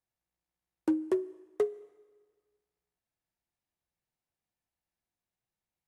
1 short riff pizzicato..